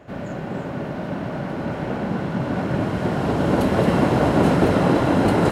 Brno's street ambience excerpt. Cars and trams passing by from different sides and at different distances, birds, people, noise.
Recorded in Brno at Udolni street, using Tascam recorder, windscreen and tripod.
In case you use any of my sounds, I will be happy to be informed about it, although it is not necessary. Recording on request of similar sounds with different technical attitude, procedure or format is possible.